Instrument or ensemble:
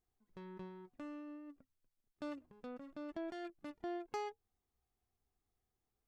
acoustic guitar